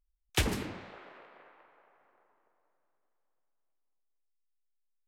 GASP Rifle Shot
Sound FX for firing a rifle.
Action, Shot